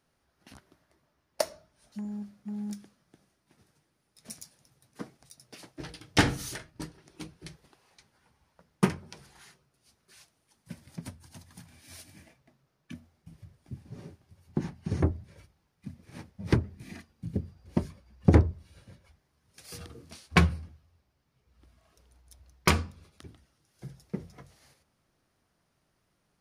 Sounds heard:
footsteps, light switch, wardrobe drawer open close